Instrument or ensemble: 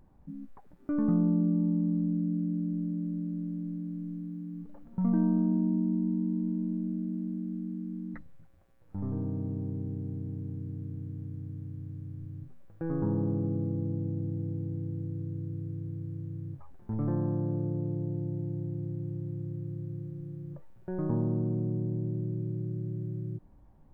electric guitar